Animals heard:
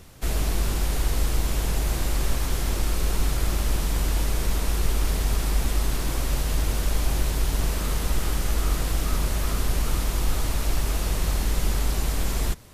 American Crow